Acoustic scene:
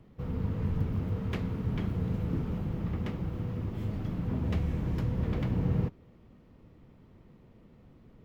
bus